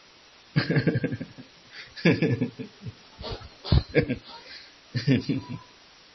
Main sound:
laughter